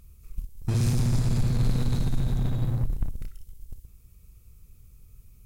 alien ship
the edited sounds of myself making noises into a microphone for an alien spaceshi